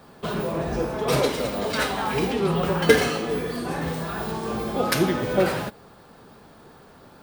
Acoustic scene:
cafe